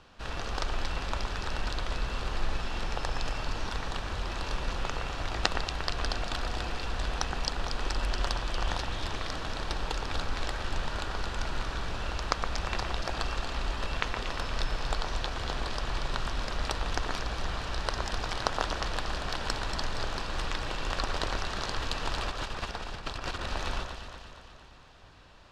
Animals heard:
American Crow, Black-throated Green Warbler, Red-breasted Nuthatch, Scarlet Tanager